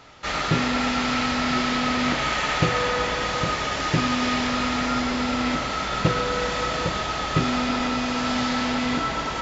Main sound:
slide rail